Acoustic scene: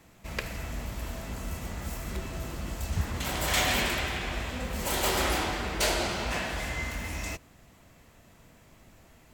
subway station